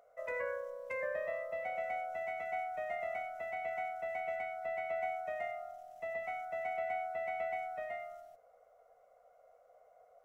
By using a frequency filter by setting its Oscillations in variable arrays on the piano preset - I was able to make most of these sounds. Also vocoding and feedbacks and feed throughs were happening. then they were altered in audacity.